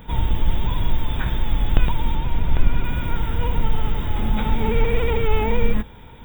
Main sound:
mosquito